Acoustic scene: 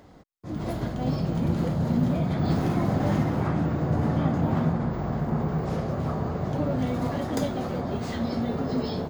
bus